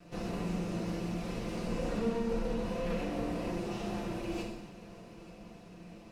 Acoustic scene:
cafe